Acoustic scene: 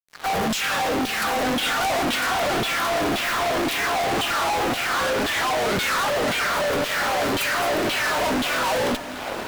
park